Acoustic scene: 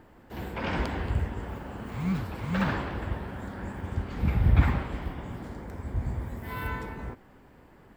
residential area